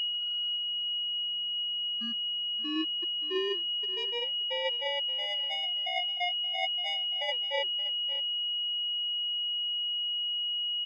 buildup square wahwah
Square buildup/rise made in Audacity with various effects applied. From a few years ago.
Rise, Square, Wahwah